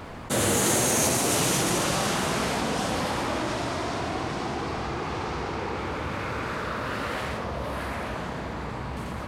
airplane passing over an avenue
airbus, airplane, flight